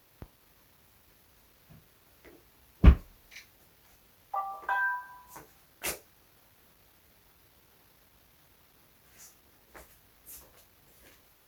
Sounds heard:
footsteps, phone ringing, wardrobe drawer open close